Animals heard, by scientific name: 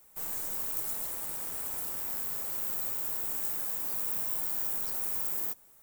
Chorthippus biguttulus